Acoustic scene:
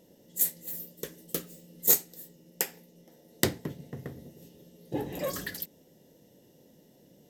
restroom